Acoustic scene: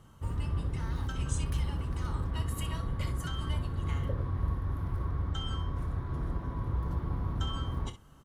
car